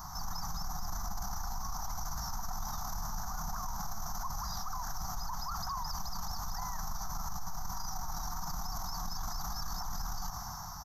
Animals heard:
Chinese Hwamei, Hawaii Amakihi